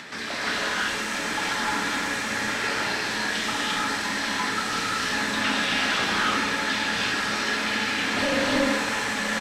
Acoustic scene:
restroom